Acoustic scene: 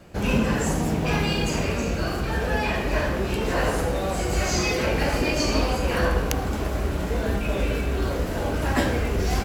subway station